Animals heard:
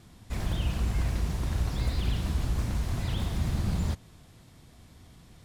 Black-capped Chickadee, Red-eyed Vireo